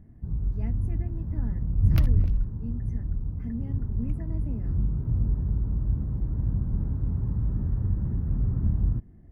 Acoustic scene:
car